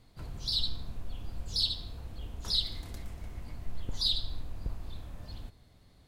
some wind may blow :)